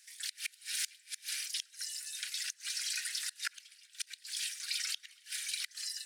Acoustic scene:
kitchen